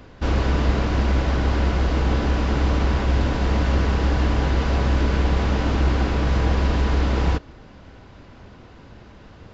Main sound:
fan